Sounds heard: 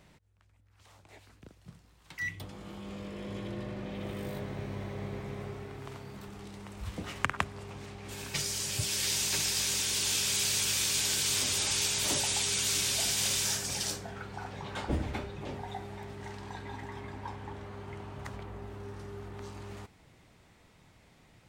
microwave, running water